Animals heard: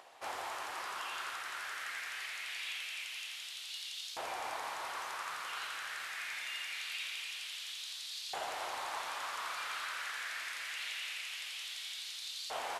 Red-eyed Vireo